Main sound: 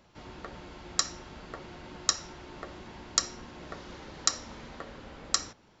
valve